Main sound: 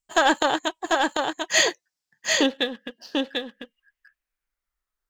laughter